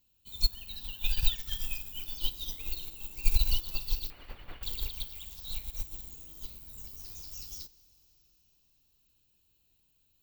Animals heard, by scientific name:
Roeseliana roeselii